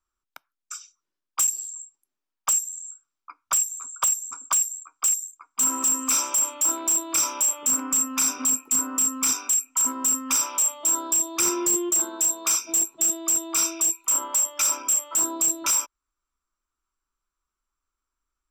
Happy guitar
me playing some guitar